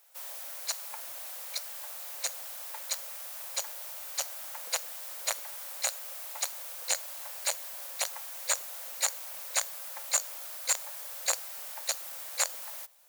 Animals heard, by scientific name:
Eupholidoptera smyrnensis